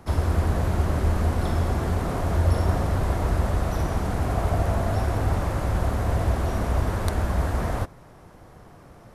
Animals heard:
Hairy Woodpecker